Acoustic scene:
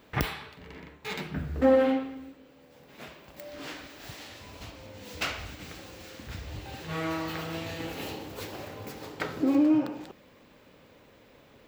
restroom